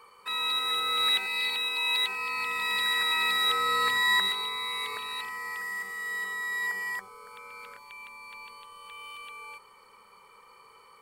Metal Windchime (Processed) - A MakeNoise Morphagene Reel
A high-pitched, metal windchime, sent through some granular processing software. The reel is divided into two, long halves: one with the sound playing forwards and one with it playing in reverse. This means I can easily switch from forward to reverse without tuning issues, simply by applying CV to the Morphagene's 'Slide' control.
bell, chime, chimes, chiming, clang, ding, fairy, jingle, magic, make-noise, makenoise, metal, metallic, mgreel, morphagene, percussion, ping, reel, ring, ringing, sparkle, sparkly, spell, ting, tinkle, tinkling, tinkly, wind-chime, windchime